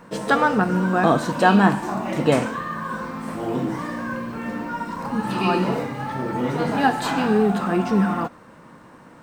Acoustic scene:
crowded indoor